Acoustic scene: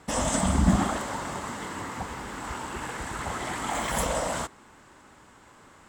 street